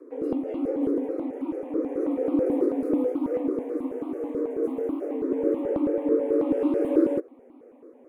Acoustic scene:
bus